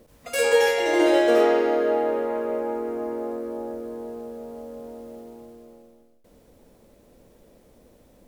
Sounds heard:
harp, musical instrument, music